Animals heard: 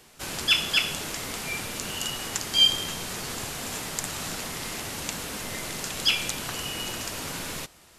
Iiwi